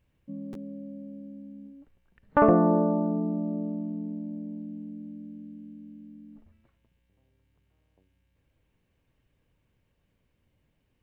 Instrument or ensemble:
electric guitar